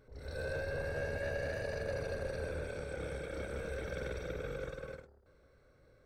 monster roar
roaring of a creature, sounds so angry.
creature, monster, roar, giant